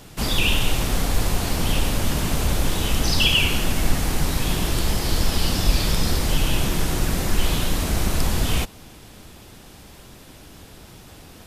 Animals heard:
Ovenbird, Red-eyed Vireo